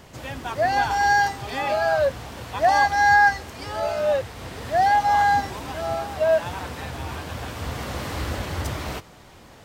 Fishermen pushing boat in Sri Lankan beach
A small group of fishermen were pushing a boat into the sea from the Weligama beach in Sri Lanka. They were almost chanting in unison for mental coordination.
fishermen, field-recording, waves, weligama, sri-lanka, sea, indian-ocean, boat